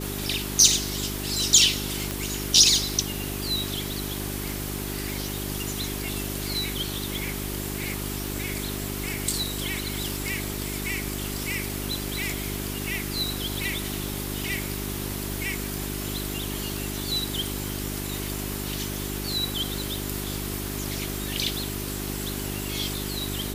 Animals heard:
Red-backed Scrub-Robin, White-bellied Go-away-bird, White-browed Sparrow-Weaver